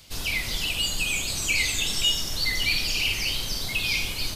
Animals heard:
American Robin, Black-and-white Warbler, Indigo Bunting, Red-eyed Vireo